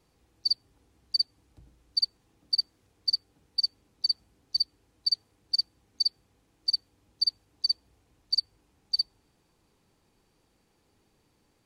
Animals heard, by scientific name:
Acheta domesticus